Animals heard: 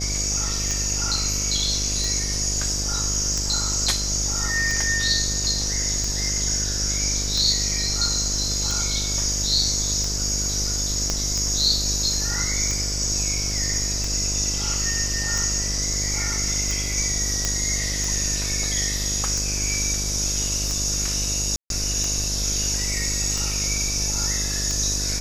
Hauxwell's Thrush, Rufous-fronted Antthrush